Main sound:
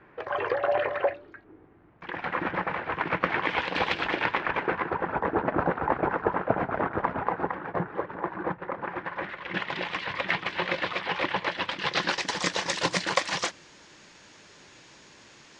drip